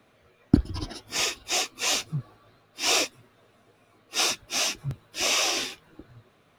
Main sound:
sniff